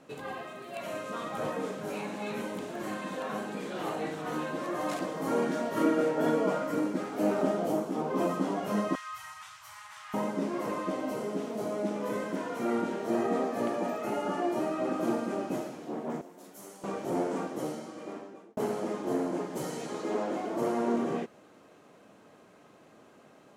ljubljana bytheriver
I was walking by the Ljubljanica river, near the Butcher's bridge, in Ljubljana when I heard a band playing. They were in a boat going down the river. I approached to see and hear better.
walking, marching-band, river, ljubljana, field-recording